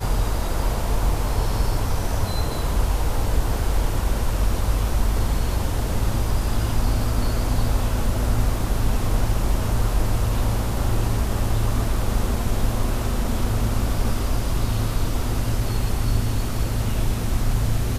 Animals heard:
Black-throated Green Warbler, Dark-eyed Junco, Golden-crowned Kinglet